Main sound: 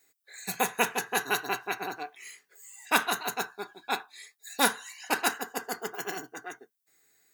laughter